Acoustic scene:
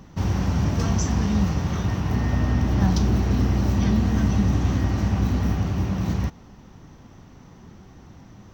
bus